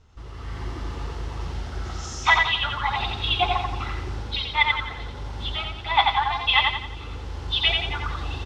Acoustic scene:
car